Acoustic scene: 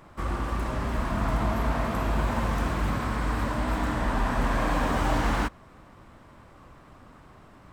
street